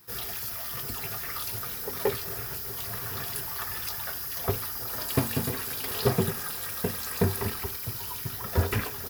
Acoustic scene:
kitchen